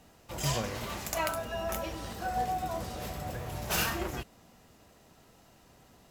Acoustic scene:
cafe